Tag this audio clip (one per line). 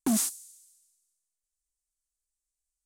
end
puncy
Skrillex
snare